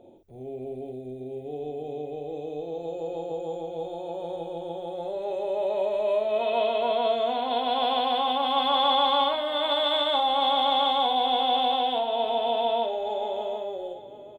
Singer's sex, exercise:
male, scales